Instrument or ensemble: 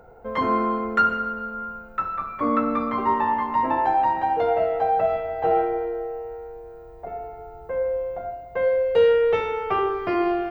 solo piano